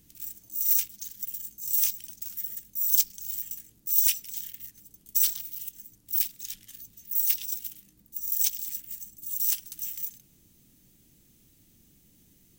Chain Rattling
Chains rattling on the ground. Can be used for prisoners who have chains in their legs.